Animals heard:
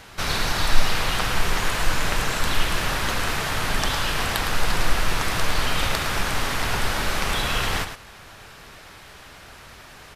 Blackburnian Warbler, Ovenbird, Red-eyed Vireo